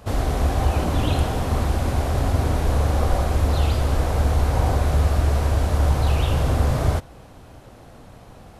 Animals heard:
Red-eyed Vireo